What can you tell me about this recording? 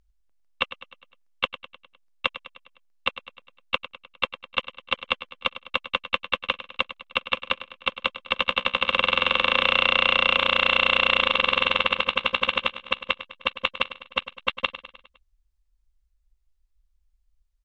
A dual mono simulation of a geiger counter passing over a hotspot.
clicks, geiger-counter, instrument, mono, particle-detector, radiation